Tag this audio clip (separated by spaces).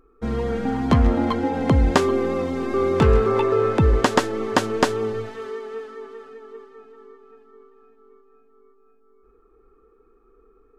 movie ambience jingle loop instrumental